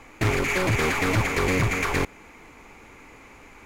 FLoWerS 130bpm Oddity Loop 005
Another high-resonance techno loop. Only minor editing in Audacity (ie. normalize, remove noise, compress).
electro, loop, resonance, dance, techno, experimental, trance